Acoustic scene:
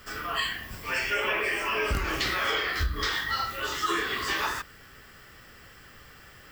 crowded indoor